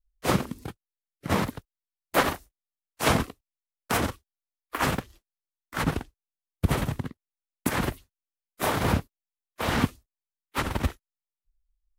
Footsteps Walk (x12)- Moutain Boots - Snow.
Gear : Tascam DR-05